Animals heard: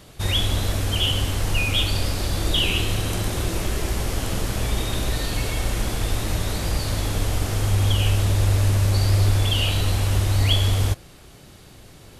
Scarlet Tanager